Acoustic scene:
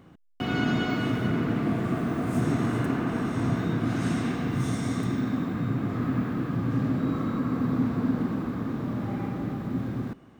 subway station